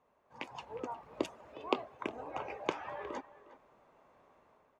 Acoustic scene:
residential area